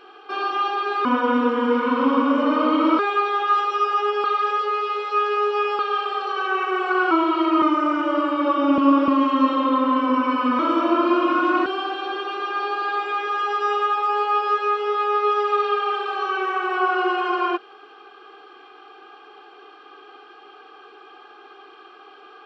Scary Siren (Air Raid, Tornado, Nuke)
[WARNING] |This audio contains sound that may make people feel uneasy and anxious. Please listen with caution.|
This is a 3 minute long sound of HORROR! You may use this in horror movies, for War movies, a remake of Twister, even anything you want!
air-raid, warning